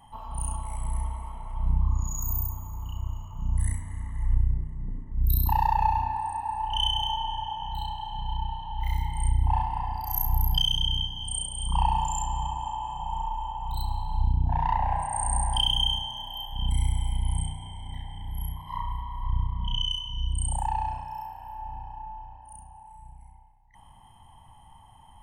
Ambience Dark Drone
an intriguing soundscape out of my synth experiments maybe useful for cinematic purpose.
Movie, Ambient, suspense, background, Atmosphere, moog, Monster, Scary, abstract, Ambiance, Alien, Creepy, Crime, synth, Cinematic, thrill, score, Drone, Film, dark